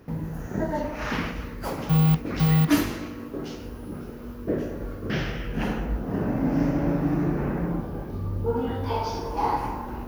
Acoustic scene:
elevator